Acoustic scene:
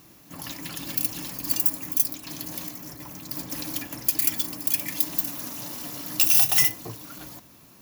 kitchen